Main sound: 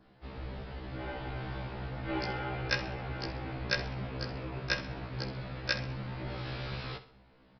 valve